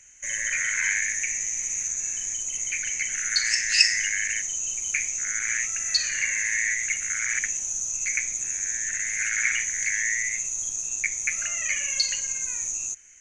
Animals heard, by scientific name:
Dendropsophus minutus, Dendropsophus nanus, Physalaemus albonotatus, Pithecopus azureus